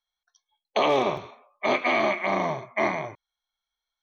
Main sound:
throat clearing